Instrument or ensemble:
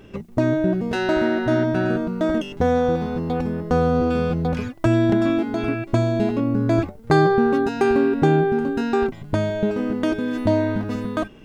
acoustic guitar